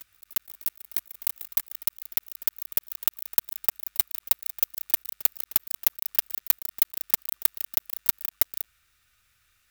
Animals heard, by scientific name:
Barbitistes kaltenbachi